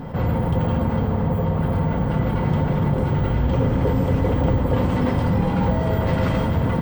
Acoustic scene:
bus